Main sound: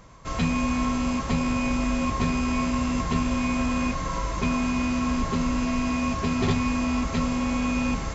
slide rail